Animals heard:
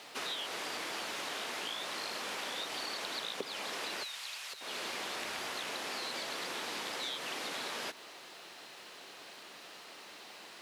Eurasian Skylark